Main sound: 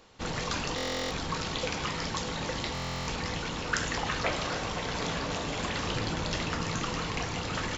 pump